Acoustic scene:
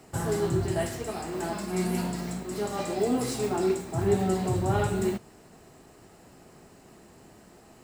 cafe